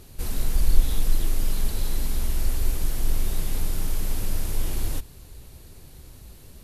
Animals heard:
Eurasian Skylark